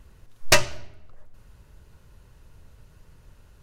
Bathroom LidOfTheToilet
lid of the toilet
flush, wc